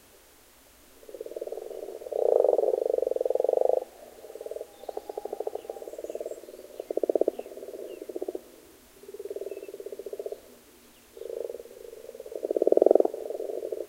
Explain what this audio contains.
Frogs In A Pond
A stereo field-recording of frogs (Rana temporaria) croaking at springtime in a garden pond . Lavalier mic (unknown make) > Sharp MD
croaking, field-recording, frogs, stereo